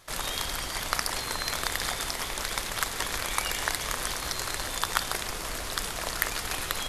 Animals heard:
Black-capped Chickadee, Northern Cardinal, Wood Thrush